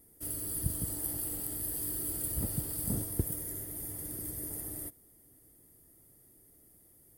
Cooking with oil